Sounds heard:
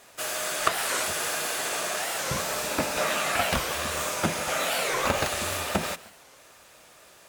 domestic sounds and home sounds